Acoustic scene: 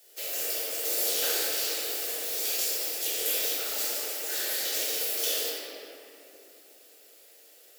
restroom